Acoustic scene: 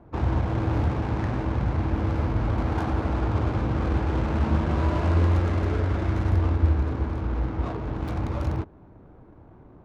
residential area